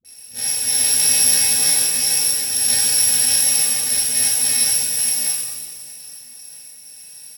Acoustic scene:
car